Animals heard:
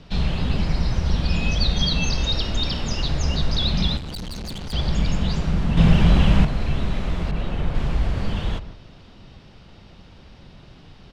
Chestnut-sided Warbler, Hermit Thrush, Indigo Bunting, Ovenbird, Red-eyed Vireo